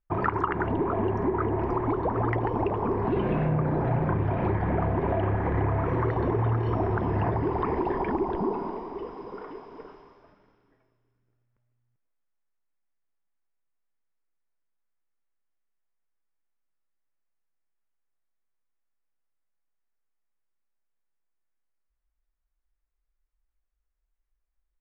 fixed the plumbing
Finally got the toilet fixed, or was that somebody's upset stomach? Based upon "WaterToilet" packby phlagasul, "RBH_Household_Drain" by RHumphries, "20060915.flush" by dobroide, and a few extra bubbles from my Roland XP-10.
flush, toilet, musical, cistern, water, plumbing, 252basics, kidstuf